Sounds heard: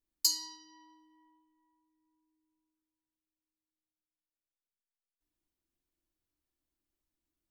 glass